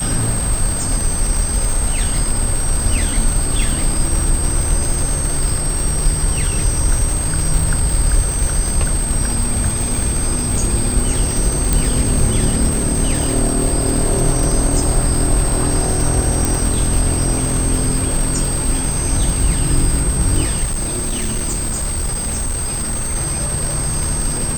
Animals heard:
Boat-billed Flycatcher